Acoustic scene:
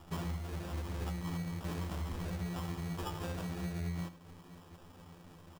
residential area